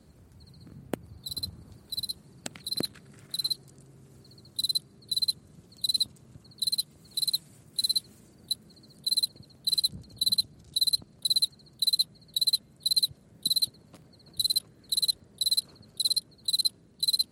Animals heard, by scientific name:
Gryllus campestris